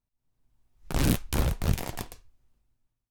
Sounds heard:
tearing